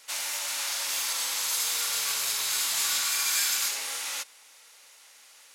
disc grinder buzz alley Montreal, Canada
buzz, alley, grinder, disc